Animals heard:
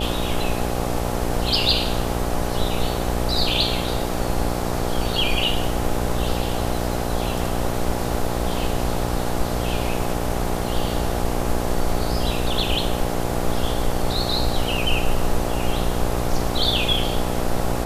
Red-eyed Vireo